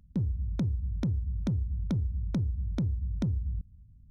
4 maal vier plus sup loop
hard, kickdrum, loop, techno